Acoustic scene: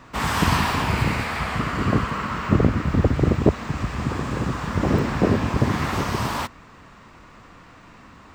street